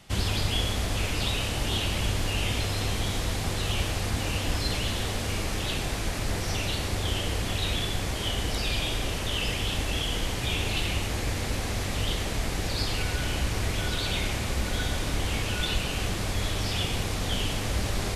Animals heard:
Red-eyed Vireo, Scarlet Tanager